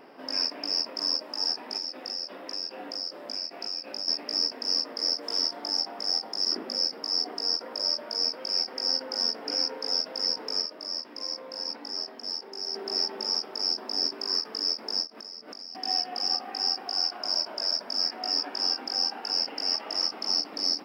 20070724.cricket.city.02
strong cricket call with soft city noise in background, mono recording.